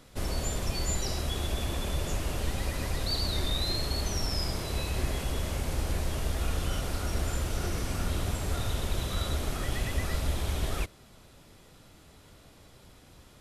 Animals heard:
American Crow, Black-capped Chickadee, Eastern Wood-Pewee, Song Sparrow, unidentified bird